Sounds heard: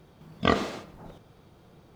livestock and farm animals and working animals, animal